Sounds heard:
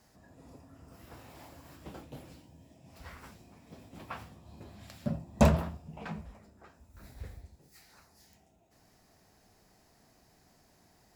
door open close